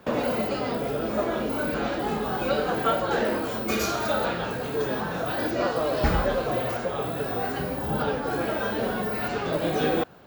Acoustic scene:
crowded indoor